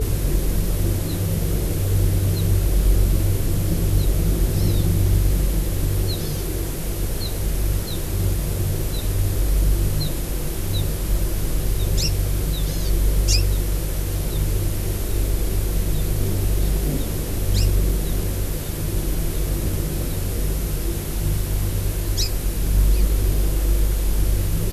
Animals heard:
Hawaii Amakihi